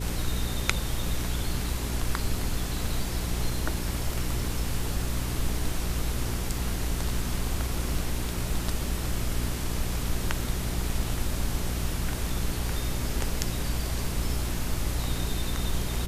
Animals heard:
Winter Wren